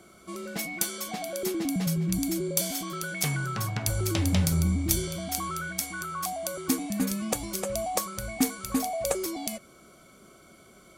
Some haunted drumming somewhere in space.
Made with Roland V-drums, Roland Handsonic and microKorg, recorded with WavePad.